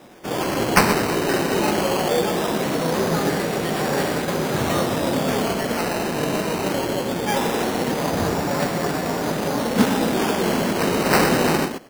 Before event
An ambiance recording made after all the people were let in about 30 minutes before a classical concert with a light show started. Recorded onto a Canon XM2 and slightly edited with Adobe Audition 3.0
church, concert, chats, ambiance, field-recording, before, classical, people, warm-up, big, hall, room, talking, music, stuffed, event